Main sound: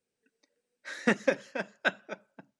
laughter